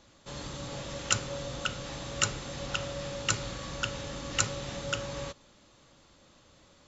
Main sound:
valve